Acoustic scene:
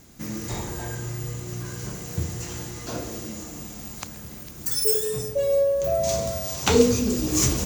elevator